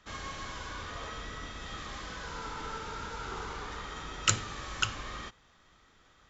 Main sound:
valve